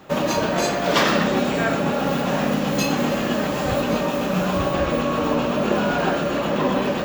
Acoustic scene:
cafe